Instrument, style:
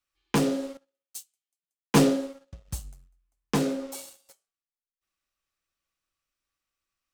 drum kit, rock